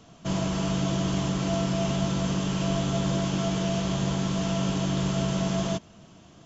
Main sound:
pump